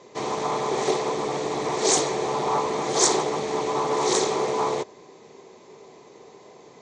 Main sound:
slide rail